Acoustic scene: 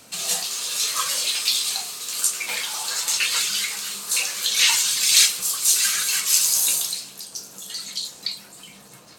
restroom